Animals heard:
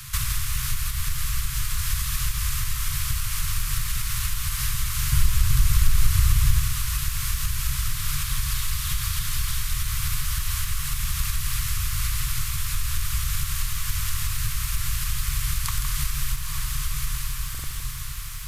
Ovenbird